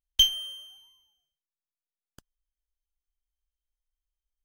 A retro video game reload sound effect.
game, nes, reload, retro, video